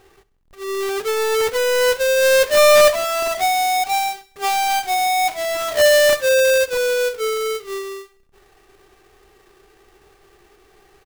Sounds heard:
wind instrument and woodwind instrument, musical instrument, music